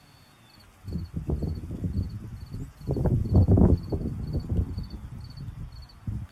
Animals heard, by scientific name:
Gryllus pennsylvanicus